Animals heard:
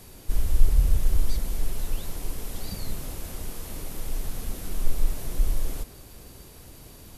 Hawaii Amakihi, House Finch